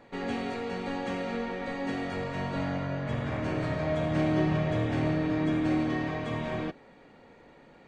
best classical music done on keyboard by kris klavenes
hope u like it did it on the keyboard :)